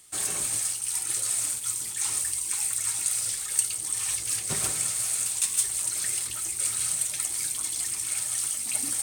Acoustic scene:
kitchen